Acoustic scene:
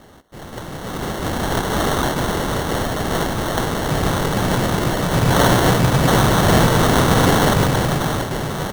subway